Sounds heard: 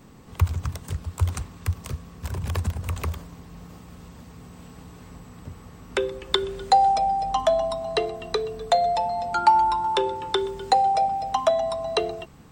keyboard typing, phone ringing